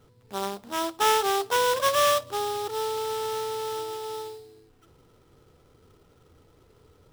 This sample was made by friend of mine, trumpet player Andrej, in one of our session.